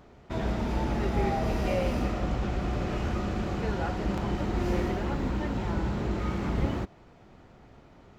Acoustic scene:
subway